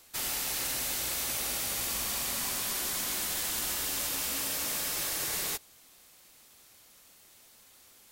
Channel Noise
Noise from TV